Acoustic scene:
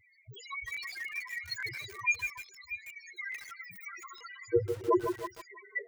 kitchen